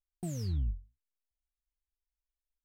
A simple bass/synth hit made with Logic's es2.